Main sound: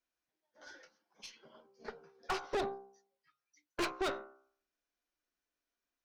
cough